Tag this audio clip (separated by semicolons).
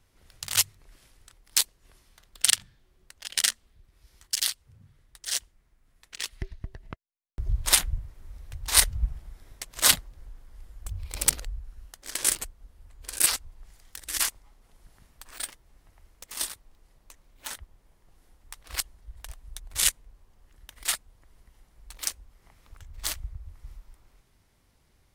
Pen; Plastic; Rock; Scraping